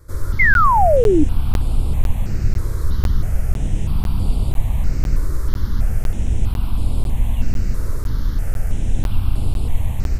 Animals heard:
Black-throated Green Warbler